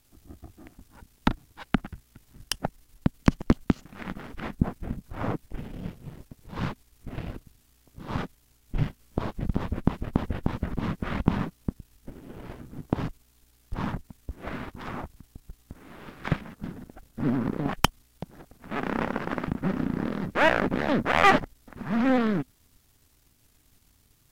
touching a plastic ruler
ambient, contact-mic, perception